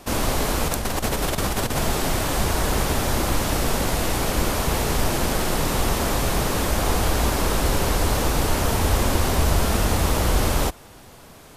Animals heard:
Golden-crowned Kinglet